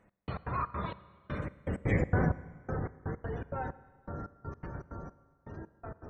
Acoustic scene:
subway